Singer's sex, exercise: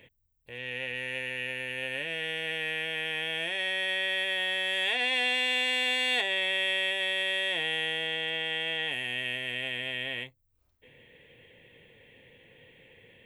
male, arpeggios